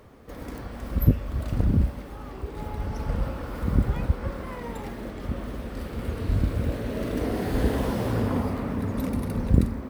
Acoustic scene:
residential area